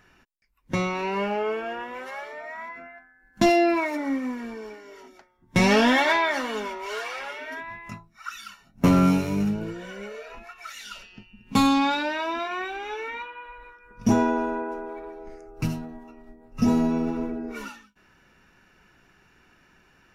A guitar.
Recorded with an Alctron T 51 ST.
{"fr":"Guitare 1","desc":"Une guitare.","tags":"guitare acoustique musique instrument"}